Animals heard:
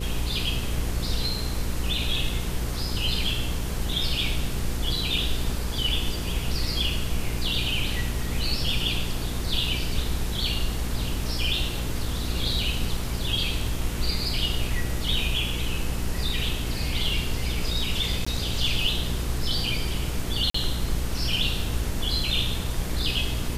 Ovenbird, Red-eyed Vireo